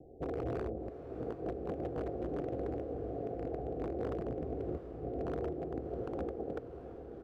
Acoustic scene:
restroom